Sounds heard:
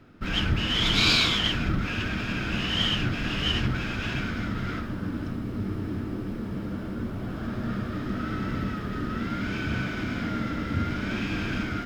wind